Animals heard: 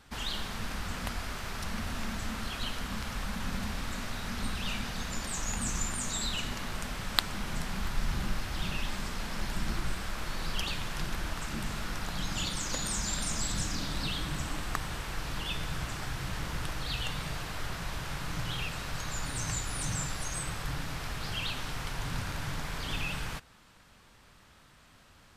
Blackburnian Warbler, Ovenbird, Red-eyed Vireo